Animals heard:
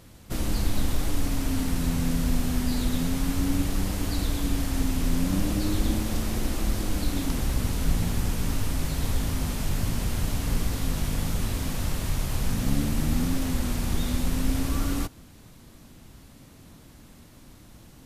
American Crow, American Goldfinch, Blue-headed Vireo